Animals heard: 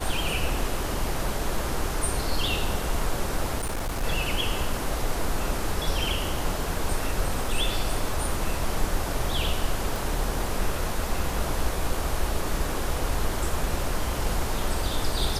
Eastern Chipmunk, Ovenbird, Red-eyed Vireo